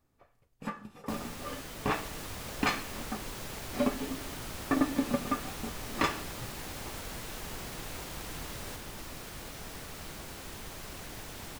Toilet Water Tank Cover
Moving the toilet's water tank cover
drain, poop, restroom, washroom, water, WC